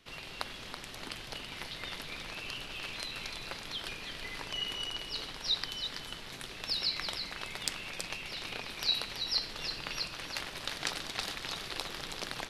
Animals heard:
Iiwi, Red-billed Leiothrix, Warbling White-eye